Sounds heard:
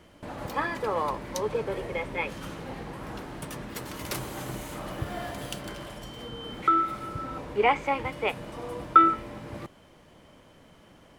subway and metro and underground, human voice, rail transport, vehicle